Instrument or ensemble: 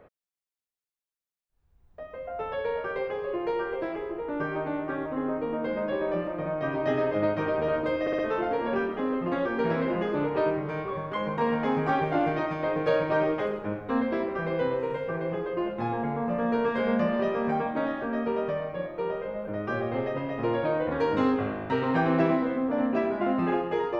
solo piano